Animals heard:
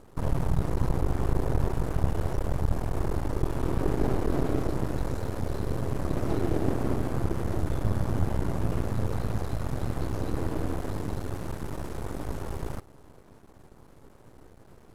American Goldfinch